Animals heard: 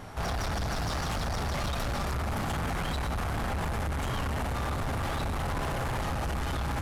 Canada Goose, Swamp Sparrow, unidentified bird